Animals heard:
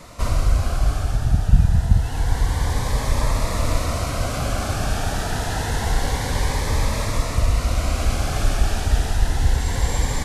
Cedar Waxwing